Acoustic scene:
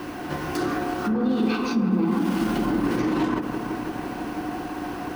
elevator